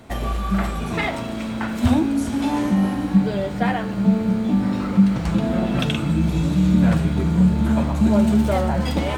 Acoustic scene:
crowded indoor